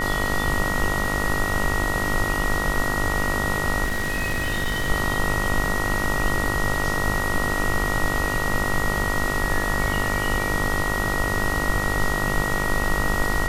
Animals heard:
Hermit Thrush